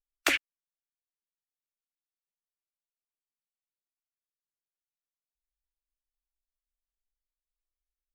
Clap sound made on Linux MultiMedia Studio (LMMS).
percussion, drum-loop, clap, hat, drum, groovy, percs, sticks, kick